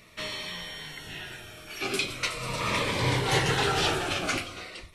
lift uam 100311
10.03.2011: about 17.40. lift ride up-down. Sw. Marcin street, building of Historical Department where I work.
ventiletion, air-conditioning, lift, machine, field-recording, fan